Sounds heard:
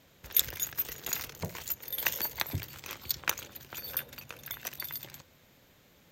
keychain